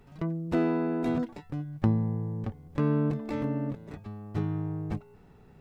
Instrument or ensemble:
acoustic guitar